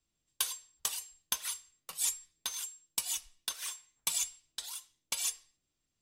Rubbing two knives together to simulate sharpening a knife with a sharpening steel, slightly faster.Recorded with Rode NTG-2 mic into Zoom H4 recorder.
foley, kitchen, knife, ring, scrape, sharpen, sharpening, slice, steel